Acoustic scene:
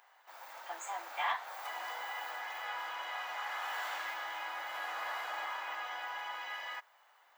bus